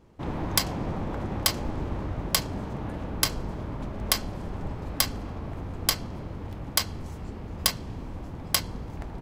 Brussels Pedestrian Crossing Lights Sound
A street crossing in Brussels. Tic tac.
Recorded with Zoom H2. Edited with Audacity.
clicking, signal, tack